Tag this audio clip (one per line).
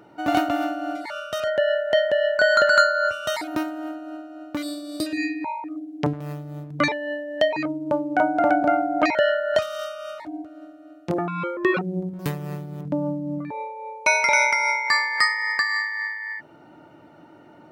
Keyboard
FM-synthesizer